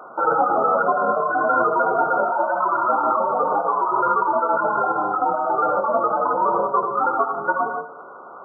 a tabla sample, granulated and pitch shifted